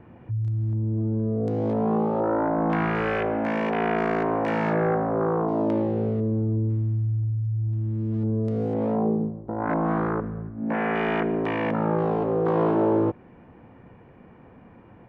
fm buchla aalto drone
Madrona Labs' Aalto FM synthesizer.
synth, fm, poly, noise, space, detune, drone